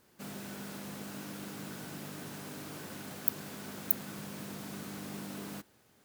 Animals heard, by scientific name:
Tylopsis lilifolia